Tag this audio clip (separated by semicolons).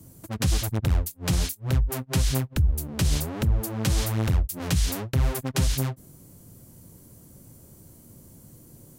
Dance; Electro; Loop; Minimal